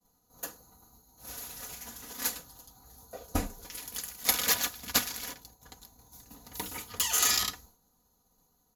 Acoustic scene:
kitchen